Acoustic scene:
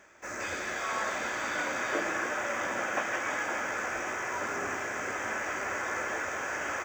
subway